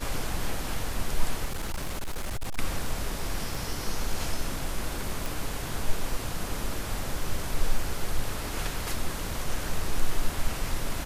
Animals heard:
Northern Parula